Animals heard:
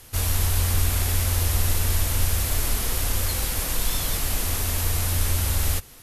Hawaii Amakihi